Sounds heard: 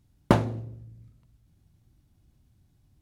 thump and thud